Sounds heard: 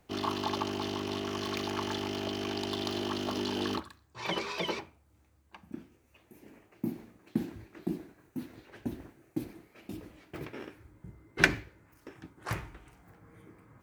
coffee machine, footsteps, window open close